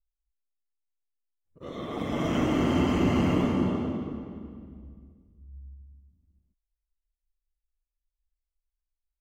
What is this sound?
Monster growl Reverb
Here is the same monster growl but with reverb applied using Avid Space in Protools for a monster growl to sound as if it is in a cave.
If you use this I would for you to send me your work!
Growl, Monster, Roar, Creature